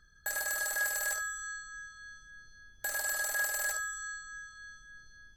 Old style phone ringer
Vintage style telephone ring recorded with a Tascam DR-40 and condenser mics.
phone, ringer, telephone, vintage